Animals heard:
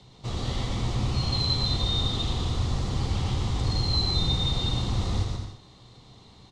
Black-capped Chickadee